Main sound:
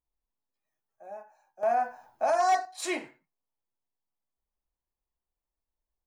sneeze